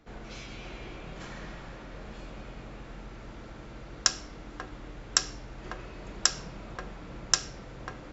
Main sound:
valve